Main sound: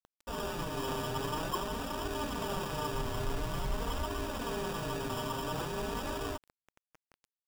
pump